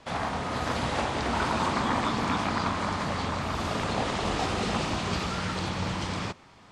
philadelphia independencehall front
Out front of Independence Hall in Philadelphia recorded with DS-40 and edited in Wavosaur.
city, field-recording, independence-hall, philadelphia